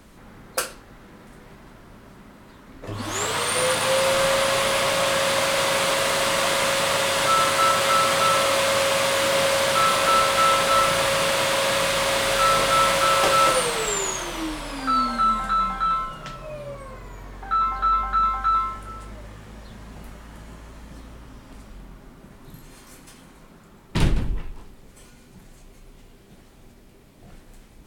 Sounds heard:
light switch, phone ringing, vacuum cleaner, window open close